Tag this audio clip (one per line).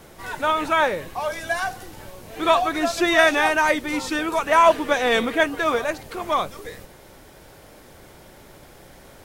handclap
table
beat
cups